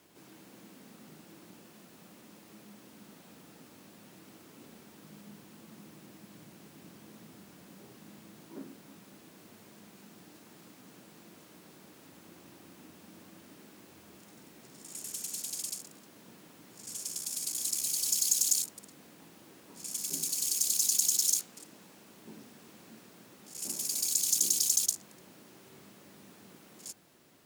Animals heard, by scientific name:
Chorthippus eisentrauti